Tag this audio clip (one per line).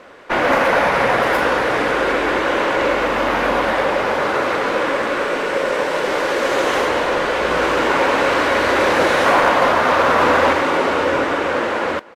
bus
car
jam
moped
traffic